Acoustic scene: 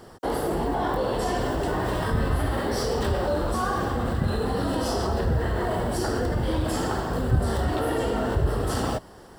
crowded indoor